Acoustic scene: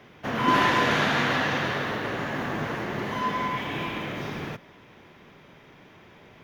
subway station